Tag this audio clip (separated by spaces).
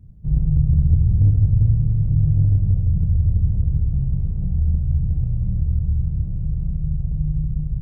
ambiance filmscore film low score design bass spaceship ufo synth synthesizer space dark boom sci-fi cinematic big frequency boomer